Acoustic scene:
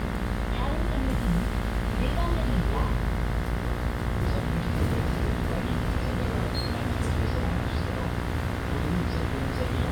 bus